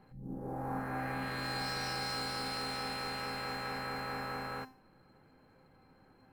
anxiety sound-1-Tanya v
bad dream sound